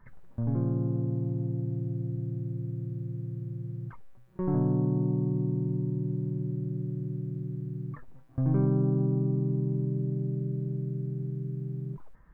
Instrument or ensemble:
electric guitar